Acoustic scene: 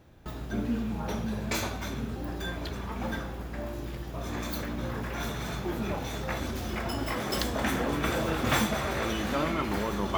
restaurant